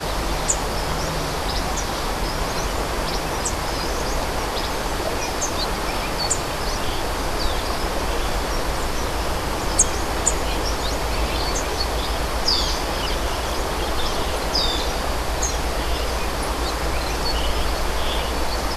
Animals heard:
Cabanis's Wren, Social Flycatcher